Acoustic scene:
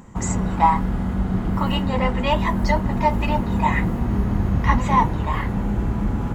subway